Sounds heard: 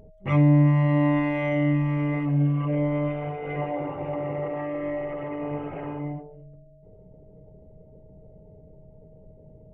bowed string instrument, musical instrument, music